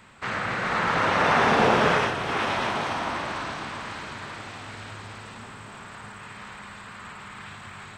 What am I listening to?
sample pack.
The three samples in this series were recorded simultaneously (from
approximately the same position) with three different standard stereo
microphone arrangements: mid-side (mixed into L-R), X-Y cardioid, and
with a Jecklin disk.
The 2'40" recordings capture automobile traffic passing from right to left
and left to right directly in front of the microphone
on a country road in New Jersey (USA) on September 9, 2006. There
is considerable ambient sound audible, mostly from a proliferation of crickets.
This recording was made with a pair of Sennheiser MKH-800
microphones in a mid-side configuration (inside a Rycote blimp).
The "mid" microphone was set to "wide cardioid" and the "side"
was set to "figure-8" and connected to a Sound Devices 744T
ms, crickets, country-road, m-s, cars, road, mid-side, traffic, sennheiser, field-recording